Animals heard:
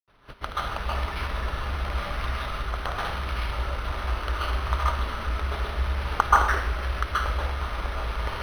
Blue Jay